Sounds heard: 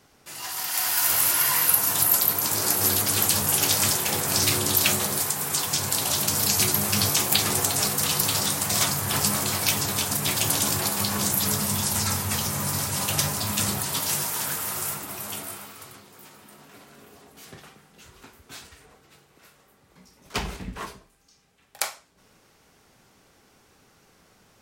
door open close, footsteps, light switch, running water